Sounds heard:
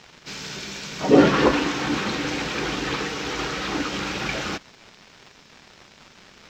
running water, toilet flushing